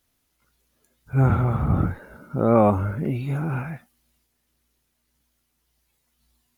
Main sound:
sigh